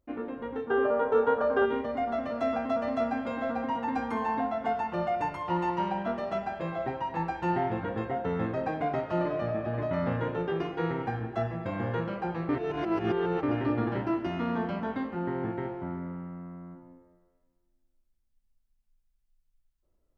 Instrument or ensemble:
solo piano